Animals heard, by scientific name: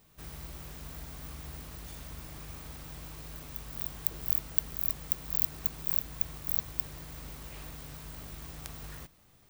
Barbitistes ocskayi